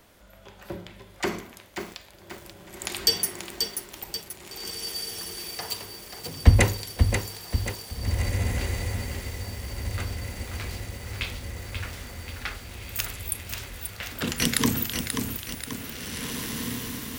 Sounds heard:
door open close, footsteps, keychain, window open close